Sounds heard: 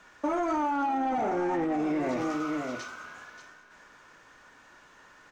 dog, domestic animals and pets, animal